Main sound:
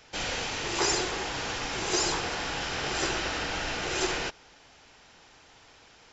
slide rail